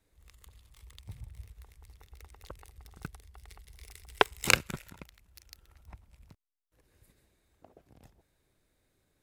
caja de gafas
box, caja, close-up, crack, gafas, glasses